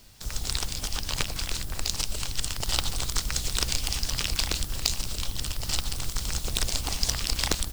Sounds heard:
crumpling and crinkling